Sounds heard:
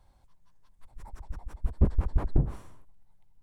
dog, domestic animals and pets, animal